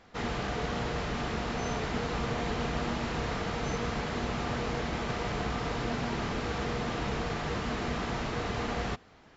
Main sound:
fan